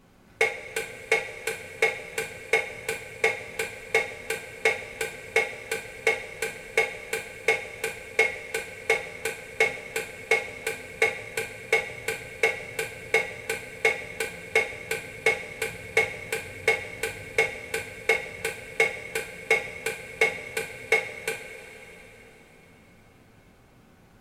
Hazard Lights - 2012 Toyota Tacoma
Toyota Tacoma (2012) hazard lights recorded on a Marantz, with a Sennheiser shotgun mic, from inside the truck cab.